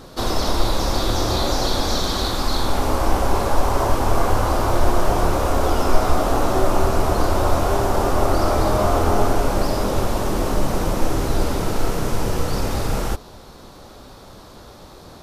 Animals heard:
Ovenbird, Red-eyed Vireo